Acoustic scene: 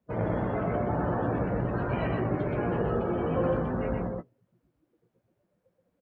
crowded indoor